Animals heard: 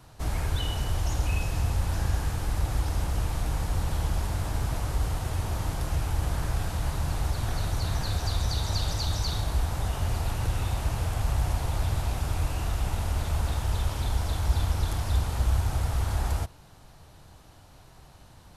Gray Catbird, Ovenbird